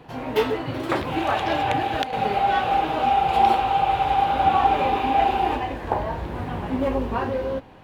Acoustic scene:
cafe